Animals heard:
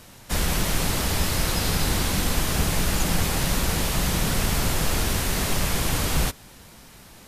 Golden-crowned Kinglet, Yellow-rumped Warbler